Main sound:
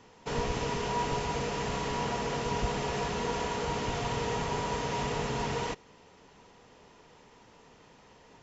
fan